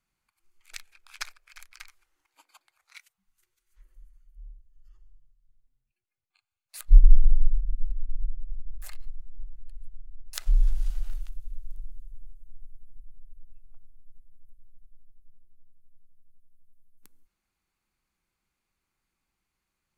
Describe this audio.
Various sounds from a small box of matches.